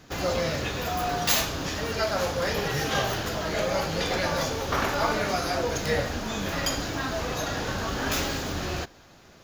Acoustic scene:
crowded indoor